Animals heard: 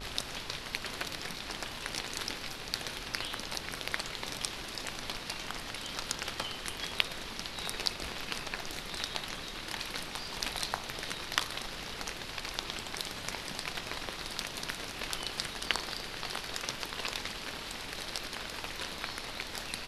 Iiwi